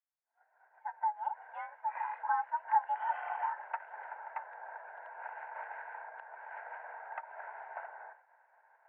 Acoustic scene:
car